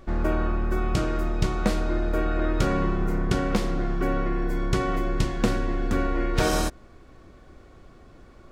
Genre: Cinematic
Track: 64/100
Trying my new drum library.